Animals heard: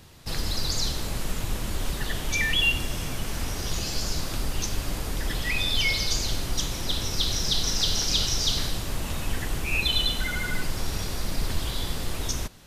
Black-and-white Warbler, Chestnut-sided Warbler, Ovenbird, Pine Warbler, Red-eyed Vireo, Unknown, Wood Thrush